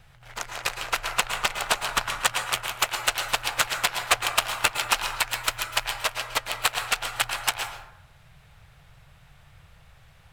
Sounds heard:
rattle